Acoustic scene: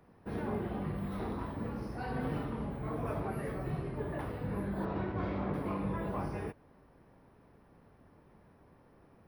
cafe